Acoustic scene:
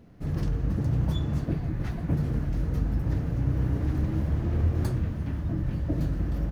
bus